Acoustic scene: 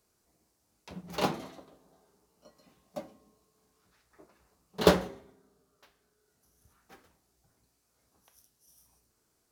kitchen